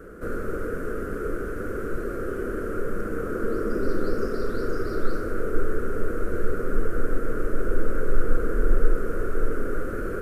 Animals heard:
Common Yellowthroat